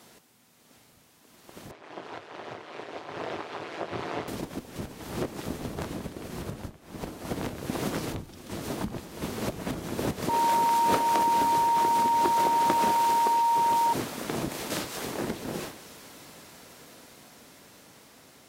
Slow Blanket Shaking
fluff, bed, fabric, pillow, fluffing, blanket, shaking, shake